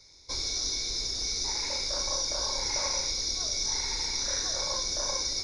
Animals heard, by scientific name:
Boana albopunctata, Boana lundii, Physalaemus cuvieri